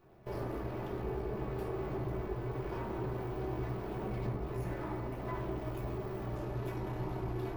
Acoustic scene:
subway